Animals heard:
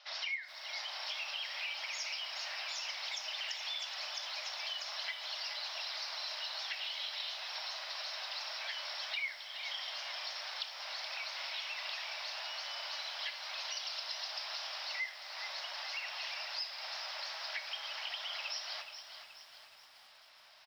African Black-headed Oriole, Speckled Mousebird